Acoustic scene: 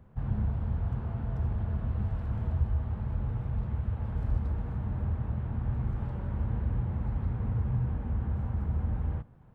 car